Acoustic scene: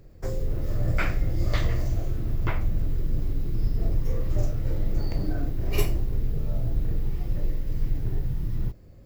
elevator